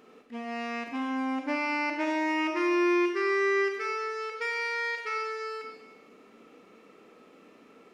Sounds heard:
wind instrument and woodwind instrument, musical instrument, music